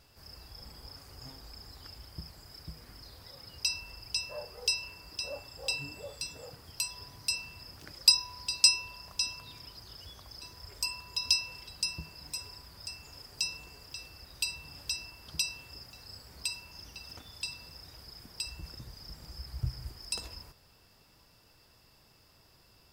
Sound of the cow's bell in the Galician mountains
Cows moving through the countryside shaking and ringing the bells they wear around their necks.
bell, bells, campana, campanilla, cow, ring, vaca, vacas